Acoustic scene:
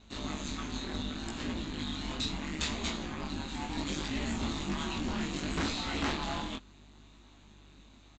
crowded indoor